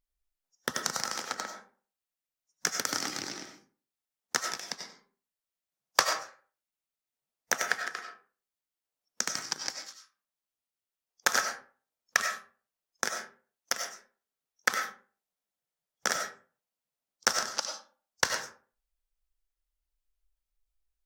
Item Drop Plastic 004
An earbud canister drop on a cardboard laid on the floor.
item, floor, impact, drop, fall